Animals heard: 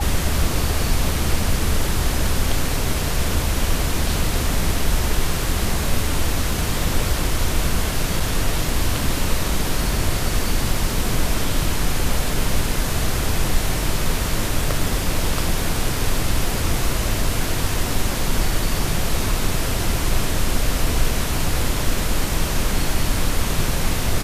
Black-throated Green Warbler